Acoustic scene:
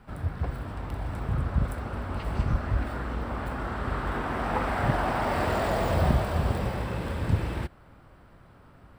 street